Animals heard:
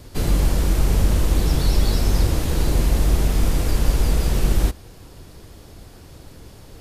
Hermit Thrush, Magnolia Warbler, Yellow-rumped Warbler